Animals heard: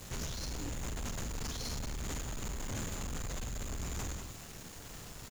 Cabanis's Wren